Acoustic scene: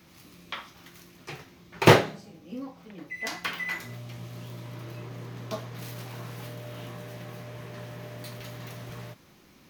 kitchen